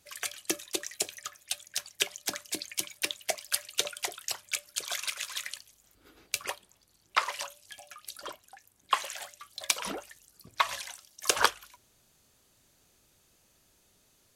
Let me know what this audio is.
Splashes and drips
Set of water sounds we made for our sound library in our studio in Chiang Mai, North Thailand. We are called Digital Mixes! Hope these are useful. If you want a quality 5.1 or 2.1 professional mix for your film get in contact! Save some money, come to Thailand!